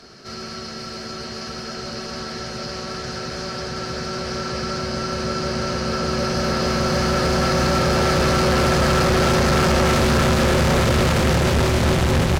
The Most Terrifyingly Traumatic Noise Stockpile to Ever Exist
loud, implosion, blast, noise